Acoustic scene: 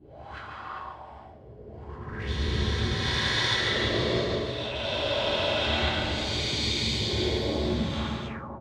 kitchen